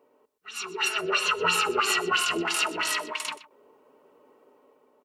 Low E string on acoustic guitar scrape slide with pick. Increased pitch, wah-wah effect at 31.2%, light tremolo,fade and noise reduction used. Recorded with Conexant Smart Audio using AT2020 mic, processed on Audacity.
spacey, wah, Wah-wah-wah, sliding, dizzy, slide, string, scrape, funky, spin, guitar, scraping, spinning